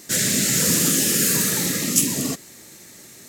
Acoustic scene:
street